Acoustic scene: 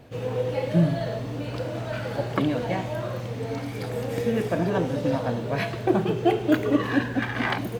restaurant